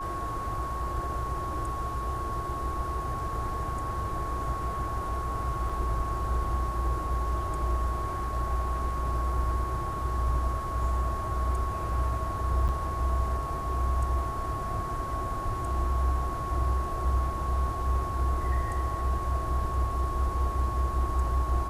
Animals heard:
Blue Jay